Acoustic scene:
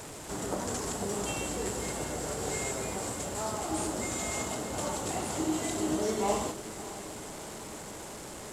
subway station